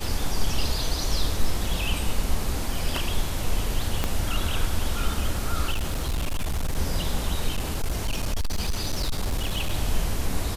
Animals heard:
American Crow, Chestnut-sided Warbler, Red-eyed Vireo